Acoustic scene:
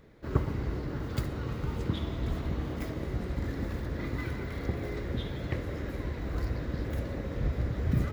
park